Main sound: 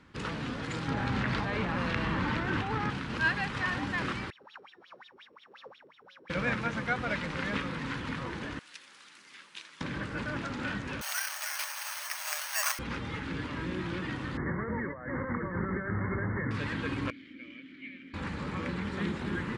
horn honk